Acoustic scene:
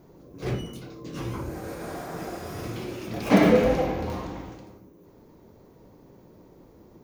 elevator